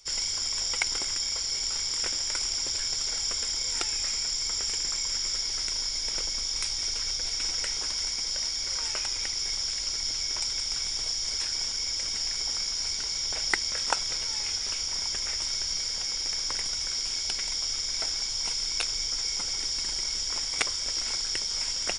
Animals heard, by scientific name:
Physalaemus marmoratus